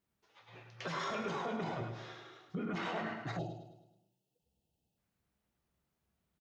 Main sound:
cough